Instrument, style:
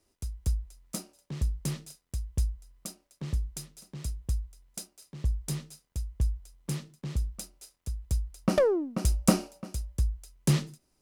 drum kit, middleeastern